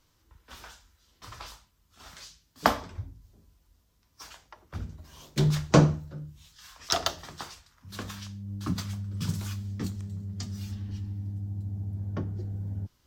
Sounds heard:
door open close, footsteps, light switch